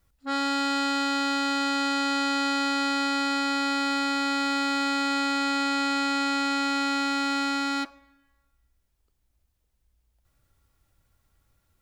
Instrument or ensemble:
accordion